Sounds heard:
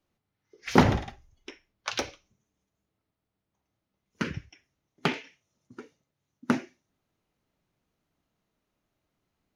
footsteps, window open close